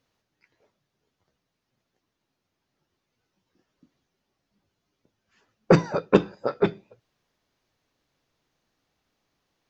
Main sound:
cough